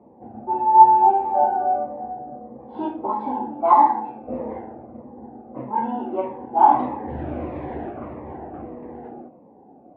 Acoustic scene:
elevator